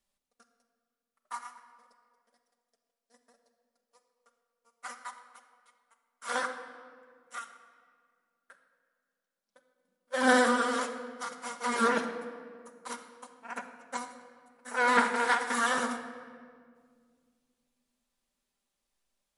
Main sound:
insect buzz